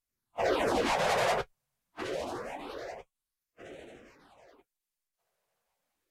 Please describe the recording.
CUT Boomerang
"Paysage sonore" Boomerang
- Industrial; Spatial.
- Turbines...
^v^v^v^v^v^v^
Jam Under My Own Steam